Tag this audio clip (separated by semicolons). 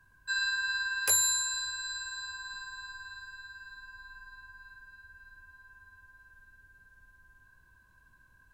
GPO; 80s; 60s; analogue; office; post; phone; Landline; retro; 70s; 746; telephone